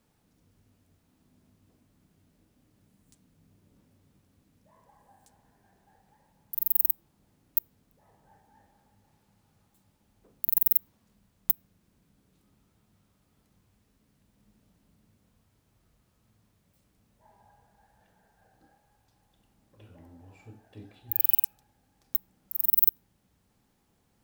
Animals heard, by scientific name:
Ancistrura nigrovittata